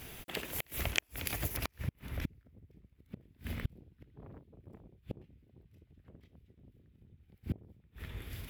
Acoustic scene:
residential area